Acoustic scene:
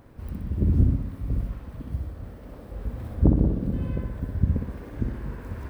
residential area